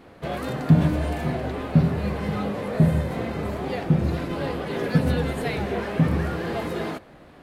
Distant marching band
Crowd noise during a parade with a marching band drumming in the distance.